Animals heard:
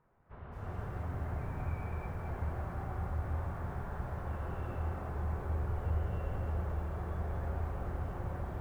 Baltimore Oriole